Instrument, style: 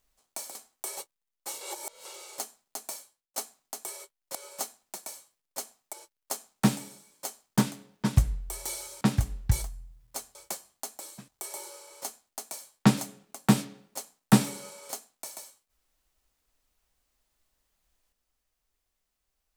drum kit, jazz